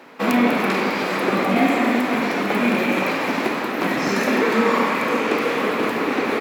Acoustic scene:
subway station